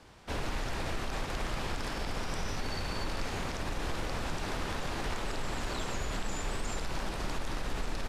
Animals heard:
Black-throated Green Warbler, Blackburnian Warbler